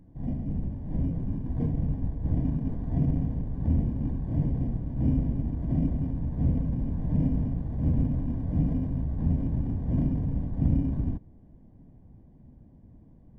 Deep, sonorous machine ambience
Modified from a recording of a bus engine. Deep, slightly staticky sound.